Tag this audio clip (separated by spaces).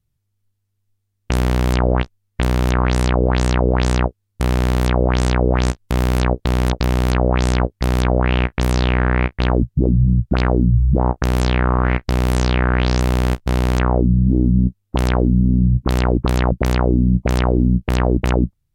analogue Bass MC-202